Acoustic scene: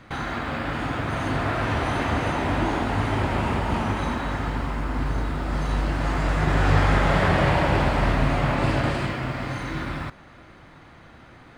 street